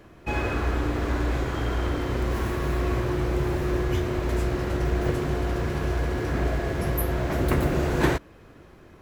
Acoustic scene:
subway